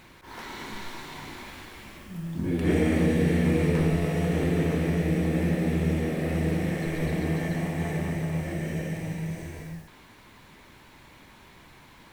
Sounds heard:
singing, musical instrument, human voice, music